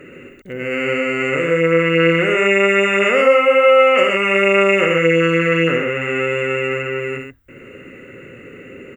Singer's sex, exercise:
male, arpeggios